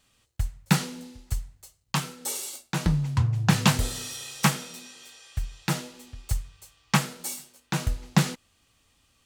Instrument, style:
drum kit, soul